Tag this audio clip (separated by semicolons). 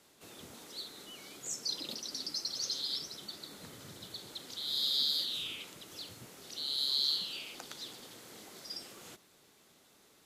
background-sound; general-noise; walkers; atmosphere; field-recording; soundscape; people-walking; coastal; atmos; nature; chat; birdsong; ambient; ambiance; ambience; birds